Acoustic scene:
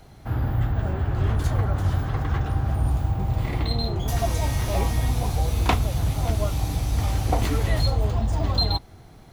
bus